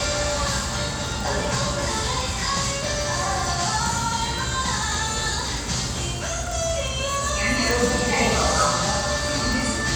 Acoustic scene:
restaurant